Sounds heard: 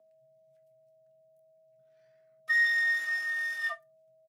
wind instrument and woodwind instrument, musical instrument, music